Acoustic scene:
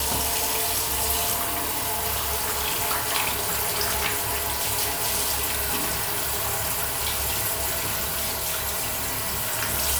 restroom